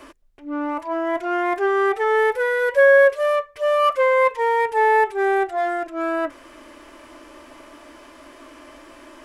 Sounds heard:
wind instrument and woodwind instrument, musical instrument, music